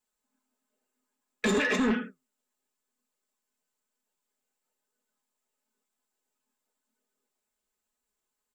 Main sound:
throat clearing